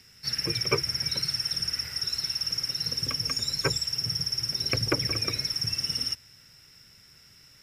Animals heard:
Pale White-eye, Red-cheeked Cordonbleu